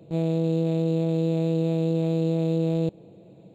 aiaiaiaiaiaie 52 E2 Bcl
vocal formants pitched under Simplesong a macintosh software and using the princess voice